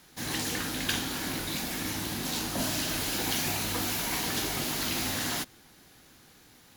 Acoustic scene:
restroom